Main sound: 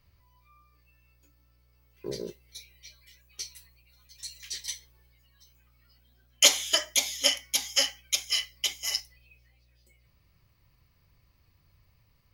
cough